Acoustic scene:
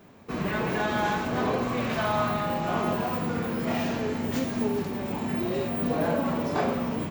cafe